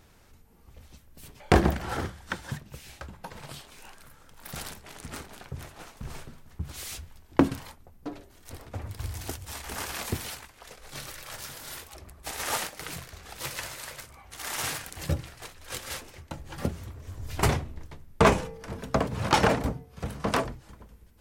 metal delivery dolly with milk crates push through double door and into depanneur corner store store banging around bgsound2
corner, store, milk, push, double, through, delivery, dolly, banging, depanneur, crates, around, metal, door, into